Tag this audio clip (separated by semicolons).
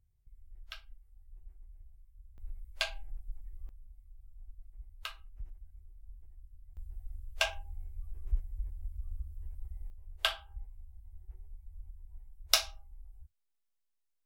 electric; hand; harsh; switch